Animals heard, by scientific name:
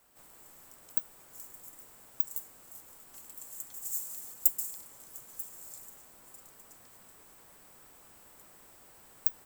Cyrtaspis scutata